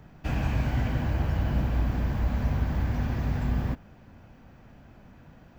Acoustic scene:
street